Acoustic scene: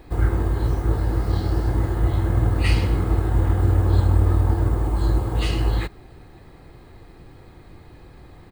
park